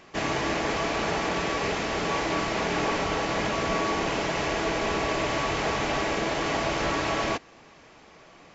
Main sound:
fan